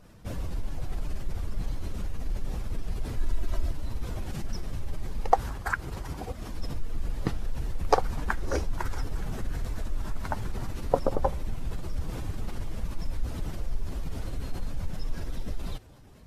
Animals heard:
Ovenbird